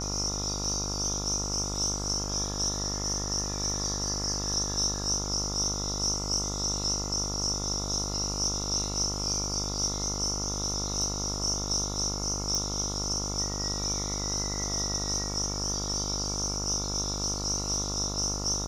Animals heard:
Black-faced Antthrush, Buff-throated Woodcreeper, Piratic Flycatcher, unidentified bird